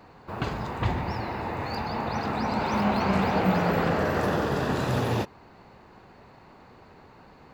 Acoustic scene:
street